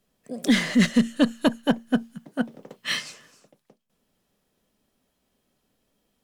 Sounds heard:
giggle, laughter, human voice